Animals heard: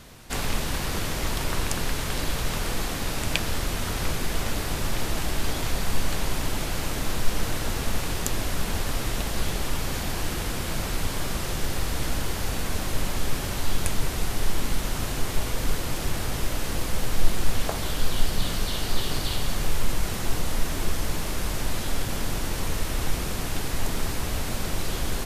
Black-throated Green Warbler, Ovenbird